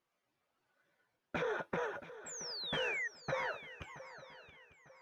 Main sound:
cough